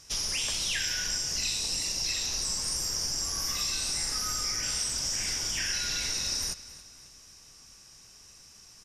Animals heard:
Cobalt-winged Parakeet, Collared Trogon, Screaming Piha